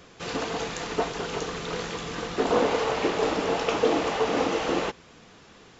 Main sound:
pump